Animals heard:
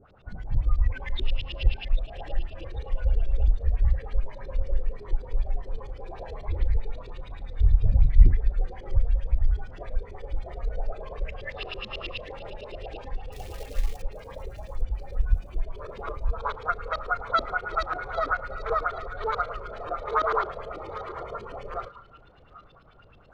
Canada Goose, Red-bellied Woodpecker, Red-winged Blackbird